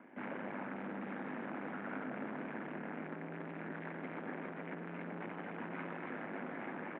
This is a real reording sound file from the big city. Please write in the comments where you used this sound. Thanks!